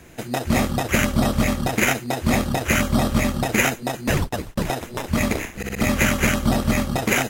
Crushed XHuman136
Another one of my Human Drum Kits at 136 BPM. Dope.
Beat, BPM, vocal, crushed, voice, bit, 8-bit, Human